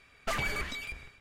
STAB 094 mastered 16 bit
Electronic percussion created with Metaphysical Function from Native Instruments within Cubase SX. Mastering done within Wavelab using Elemental Audio and TC plugins. A weird spacy short electronic effect for synthetic soundsculpturing. Mostly high frequencies.
electronic, percussion, stab